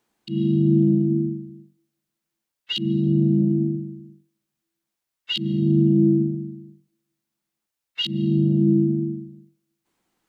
UI 6-18 Confusion blip(TmStrtch,multiprocessing)
Sounding commands, select, actions, alarms, confirmations, etc. Perhaps it will be useful for you. Enjoy it. If it does not bother you, share links to your work where this sound was used.
screen, beep, confirm, menu, blip, film, application, fx, select, sfx, signal, alert, switch, computer, GUI, interface, bleep, typing, effect, click, game, alarm, option, gadjet, cinematic, keystroke, button, command, UI